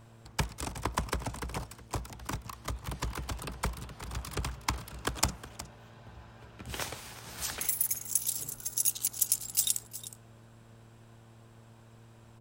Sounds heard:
keyboard typing, keychain